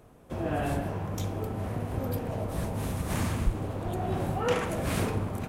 it's the subway in london